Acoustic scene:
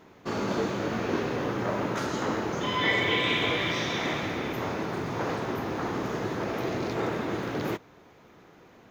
subway station